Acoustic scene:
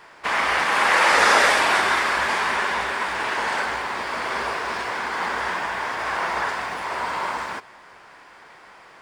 street